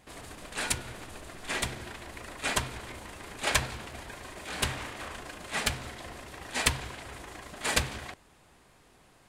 construction nail pile 1
construction building-construction tractor noise rumble growl pile nail-pile city
building-construction, city, construction, growl, nail-pile, noise, pile, rumble, tractor